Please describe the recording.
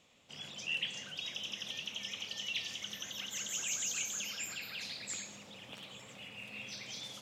20190416.riverbank.nightingales
Male Nightingale chorus singing like crazy in the morning near a small river. This would have been a good recording, unfortunately I just noticed the roar of vehicles on a distant motorway is also heard. Audiotechnica BP4025 inside windscreen and into SD MixPre-3 recorder. Recorded in the riverbanks of the Guadiato River near Espiel, on the Sierra Morena (Cordoba, S Spain) .
south-spain, bird, nature, field-recording